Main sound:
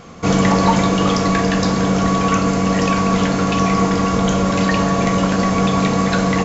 pump